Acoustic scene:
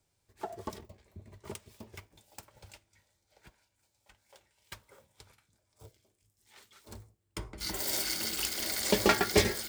kitchen